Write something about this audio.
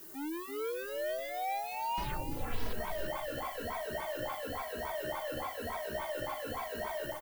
RIGAUD Matthieu 2015 2016 MagicRay
When a superhero or a wizard wants to launch a powerful attack, he uses a Magic Ray like this. First, he prepares his attack that will grow fast, and when it is ready to go, the laser will be launched in a big wave.
Sound made entirely with Audacity. The second part can be repeated in a loop.
Production steps :
-generate shirp : waveform square, frequency start 220 end 980, duration 2 seconds and amplitude start 0.2 end 0.8 on Track 1
- Effect Amplify : amplification : -7,5 on Track 1
- Create another track (Track 2), generate tone : waveform square, frequency 220, duration 6 seconds, amplitude 0.2
- Phaser on Track 2 :
Stages : 24
Dry/Wet : 185
LFO Frequency (Hz) : 2,8
LFO Start Phase (deg.) : 300
Depth : 190
Feedback (%) : 30
-Change Pitch of Track 2 from 219,403 to 492,543
-Change Speed of Track 2 : Percent Change 25,000
- Place the content of Track 2 following the rest of Track 1 but keep a gap of more or less 0.5 seconds between the two contents.
- Delete Track 2
magic, special, ray, wave, superheroes, fantasy, manga, attack, effect